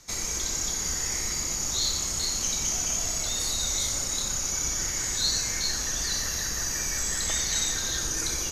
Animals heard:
Buff-throated Woodcreeper, Hauxwell's Thrush, Piratic Flycatcher